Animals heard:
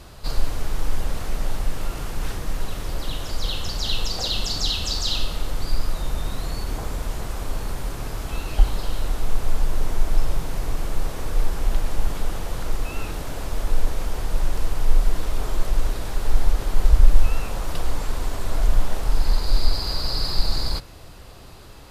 Eastern Wood pewee, Mourning Warbler, Ovenbird, Pine Warbler, Unknown